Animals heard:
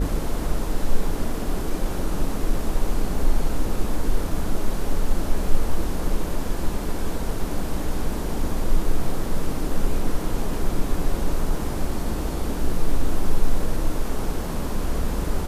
Black-throated Green Warbler